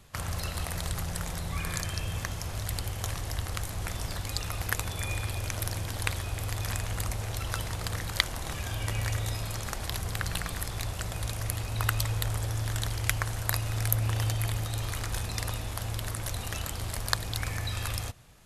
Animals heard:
Wood Thrush